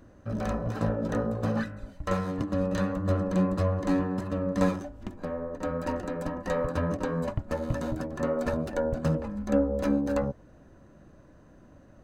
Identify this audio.
I have always admired gutarists like Segovia, Eric Clapton, Mike Oldsfield, Woodie Guthrie, BB King to mention some. Myself I play nothing, didn't have the luck to grow up in a musician family. So I have whole mylife seen myself an idiot who can never learn an instrument. Had a visit recently, a friend of my daughter. He found an old, stringless guitar among a lot of stored stuff in our cellar. He had just bought a set of strings for his guitar, but he mounted them on our guitar. He was playing for an hour and I said how I envy him. Why, he answered, here, sit down and play. I put THe instrument aside and told him I was too stupid. Well, maybe, he replied, but most of us guitarists are idiots. To my surprise I found the strings, but had certain problem to press hard enough to get a clear tone. I tried for a couple of hours and recorded the fumbling and rattling. Next day I tried again and recoded and I spent an hour for five days. You can follow file novasound330a to 330e.
Andre, guitar, Guthrie, learning, newbe, Segovia, Woody